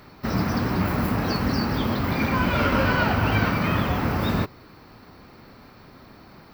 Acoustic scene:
park